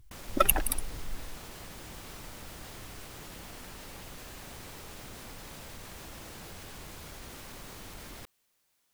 A bike falling on the ground, recorded with a Zoom H2.